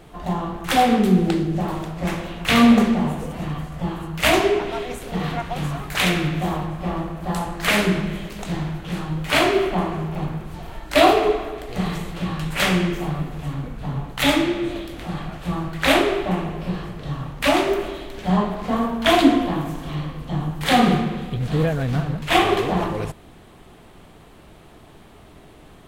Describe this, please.
20070228.flamenco.lesson.00
a female voice instructing on a basic flamenco rhythm. Audience clap hands, voices in background.Edirol R09 internal mics
voice, percussion, flamenco, hand-clapping, field-recording